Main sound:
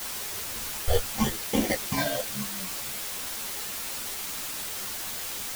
throat clearing